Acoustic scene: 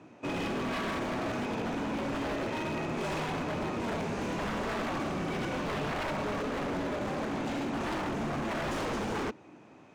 cafe